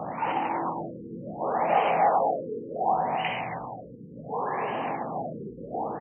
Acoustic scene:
restroom